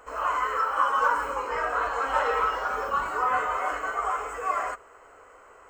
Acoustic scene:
cafe